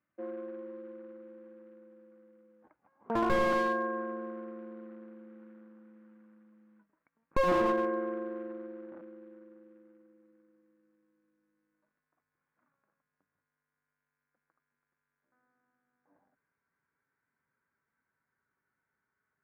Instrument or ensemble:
electric guitar